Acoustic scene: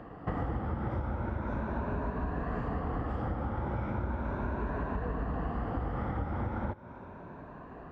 park